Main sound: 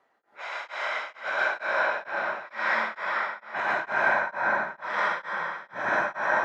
sigh